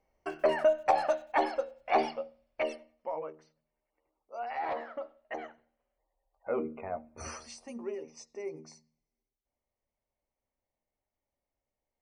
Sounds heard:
speech, cough, human voice, respiratory sounds